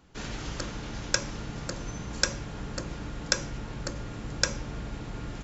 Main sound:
valve